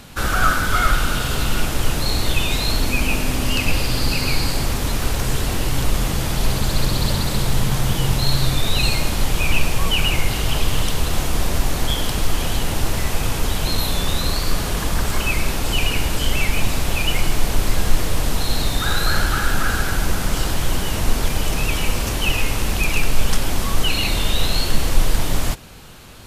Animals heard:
American Crow, American Robin, Eastern Wood pewee, Pine Warbler